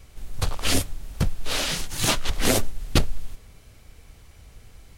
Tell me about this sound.
Torka av skor
The sound of me wiping my shoes.